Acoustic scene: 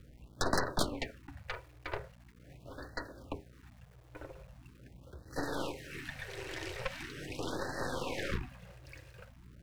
kitchen